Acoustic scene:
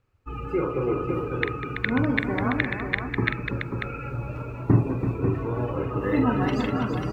restaurant